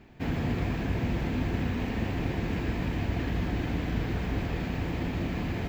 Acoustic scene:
street